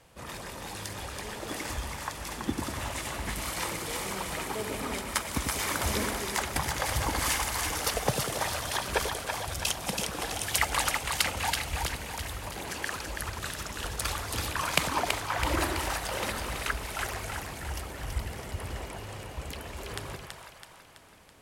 Walking on the shore, splashing
Feet splash in the water as they walk on the shore.